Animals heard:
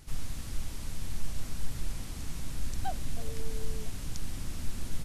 Hawaiian Petrel